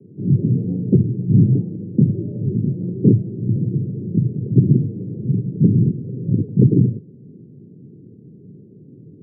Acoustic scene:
residential area